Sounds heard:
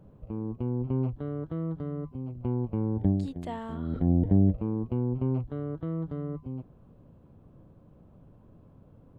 guitar, plucked string instrument, musical instrument, music